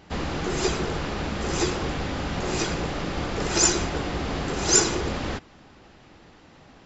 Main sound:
slide rail